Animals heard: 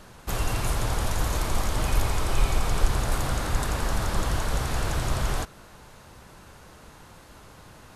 American Robin